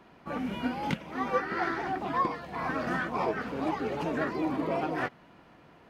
viking battle
In Bork viking market, there was a display, or you might call it a play, about how a battle between viking tribes could look, sound and happen. In this particular play, a thrall betrayed his master on purpose, with bad translation between the danish and german language, causing the two tribes to battle each other instead of doing business.
Recorded with a Sony HI-MD walkman MZ-NH1 minidisc recorder and two WM-61A Panasonic microphones Edited in Audacity
applause, battle, chat, clapping, crowd, danish, fight, german, laughter, noise, people, shield, sword, swords, talk, tourist, tourists, viking, war, yell, yelling